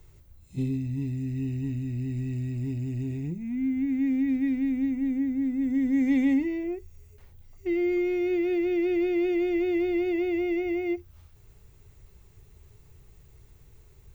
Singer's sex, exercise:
male, long tones